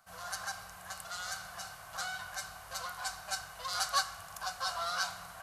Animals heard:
Canada Goose